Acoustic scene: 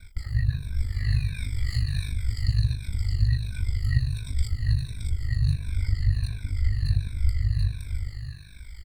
car